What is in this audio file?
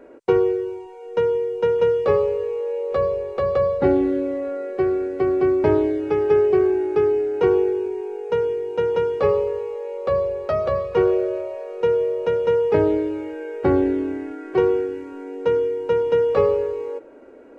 a soothing song
This is a short, soft, relaxing song i made on my keyboard that i composed myself.
song, calm, mellow, a, relaxing, gentle, piano, soothing, soft, rhythm